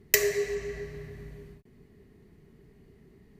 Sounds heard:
dishes and pots and pans, domestic sounds and home sounds